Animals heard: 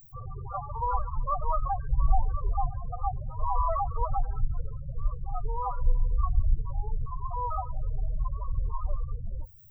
Canada Goose